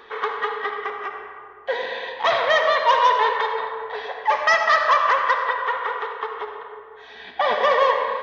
Yandere laughter
here is my rendition of a crazy yandere type laugh. With echo to make it a little more spooky.
yandere, anime